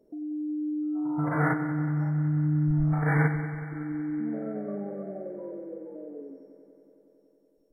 cd load minisamp2
sound of a CD drive loading a CD / reading the header. background fuzz filtered, stereo delay added.
lo-fi, experimental, sci-fi, pseudo-glitch, industrial, machines